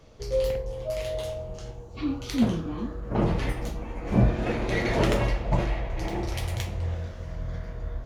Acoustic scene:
elevator